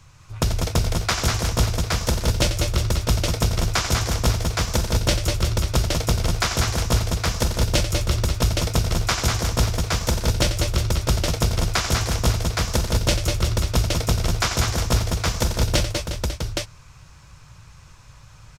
dl 90bpm
loop 90 pbm
drum, 90, loop, bpm